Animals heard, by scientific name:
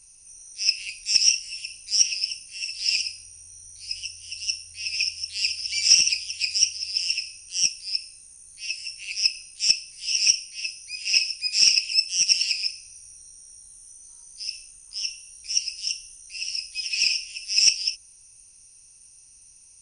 Dendropsophus minutus, Scinax fuscovarius